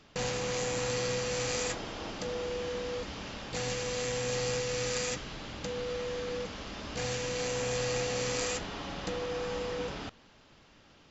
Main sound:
slide rail